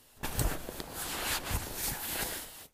duffle with laundry
some familiar household laundry sounds. mono recording. concrete/basement room. stuffing laundry/jeans into a coated canvas duffel bag.